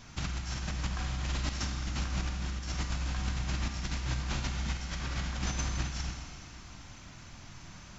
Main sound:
valve